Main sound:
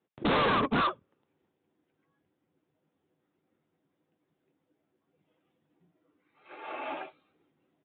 cough